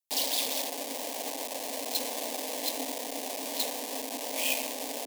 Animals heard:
American Robin, Black-capped Chickadee, Great Crested Flycatcher, Northern Waterthrush